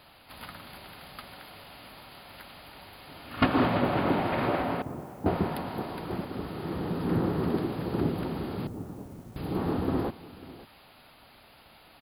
thunder & rain (Berlin august07)
A recording session from August 21st, 2007, in Berlin, germany.
full stereo recording from a window. Tapespeed was 19cm/sec. Some older OWRO tape used.
donner, rain, regen, thunder